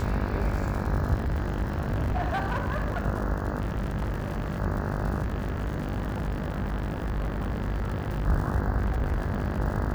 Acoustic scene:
residential area